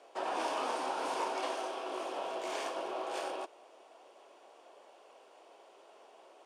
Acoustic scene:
elevator